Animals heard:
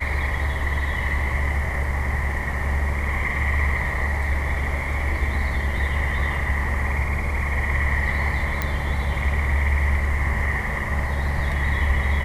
Veery